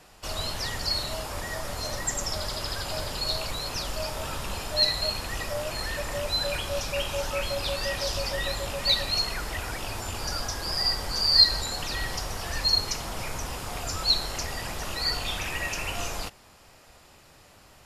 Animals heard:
Emerald-spotted Wood-Dove